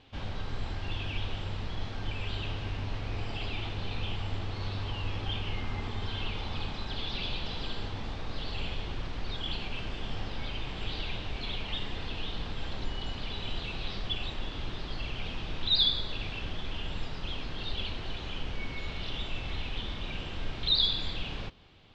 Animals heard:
Blue-headed Vireo, Eastern Wood pewee, Hermit Thrush, Ovenbird, Red-eyed Vireo, Unknown